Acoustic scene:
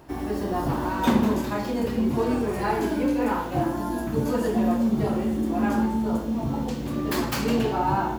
cafe